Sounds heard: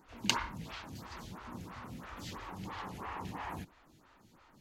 window open close